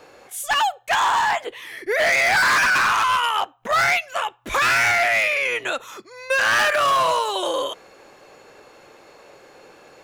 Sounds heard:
screaming, yell, human voice, shout